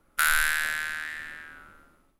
jewharp recorded using MC-907 microphone